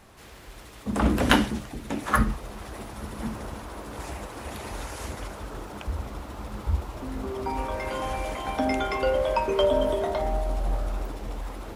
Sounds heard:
phone ringing, window open close